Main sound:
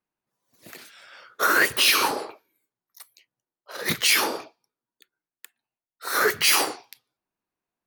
sneeze